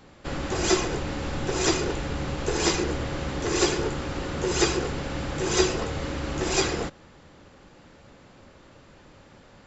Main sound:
slide rail